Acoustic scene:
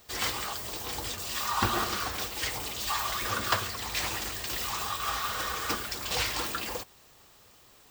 kitchen